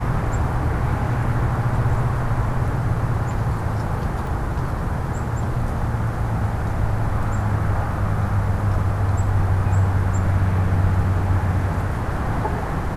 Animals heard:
Black-capped Chickadee